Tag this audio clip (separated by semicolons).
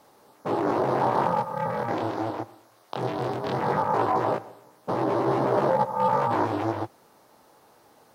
industrial; mechanical; noise; obscure; robotic; strange; weird